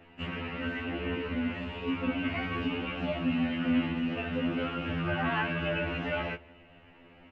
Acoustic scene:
street